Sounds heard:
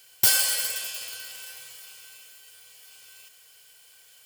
hi-hat, cymbal, percussion, musical instrument, music